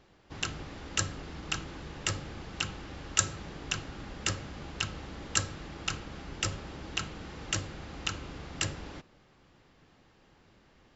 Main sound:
valve